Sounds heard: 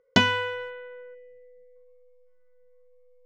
acoustic guitar, guitar, plucked string instrument, musical instrument, music